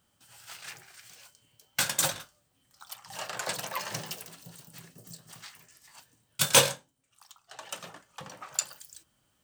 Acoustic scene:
kitchen